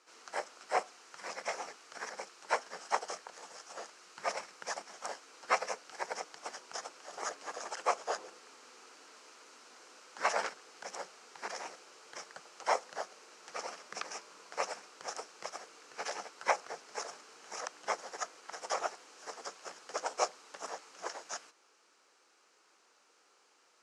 Writing with Fountain Pen Nib
Writing lines from a few poems on a fountain pen nib on thick paper. Recorded with a Shure SM57 through Roland R-26.
pen, writer, scribble